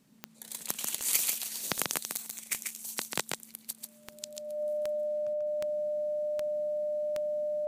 Crusing Tin Foil
Recorded close to the mic. Small piece of tin being crumpled.
aluminum, close, crushing, foil, high, metal, metallic, pitch, tin